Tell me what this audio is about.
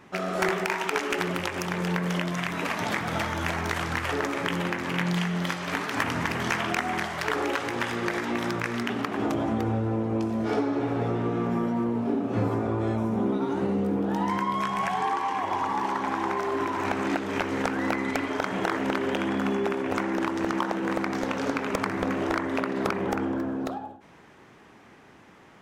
Sessão de filme de suspense filmado em escola pública
Data: 10/jun/2016
Horário: 14:57
Gravado com gravador de mão Sony PX820
Som captado por: Reifra Araújo e Larissa Azevedo
Este som faz parte do Mapa Sonoro de Cachoeira
Thriller session filmed in public school at Cachoeira City
Date: Jun/10/2016
Time: 2:57 P.M.
Recorded with handy recorder Sony PX820
Sound recorded by: Reifra Araújo and Larissa Azevedo
This sound is part of the Sound Map de Cachoeira
cine-club, cine-clube, cinema, film, horror, movie, o, people, sess, session, suspense, thriller, universidade, university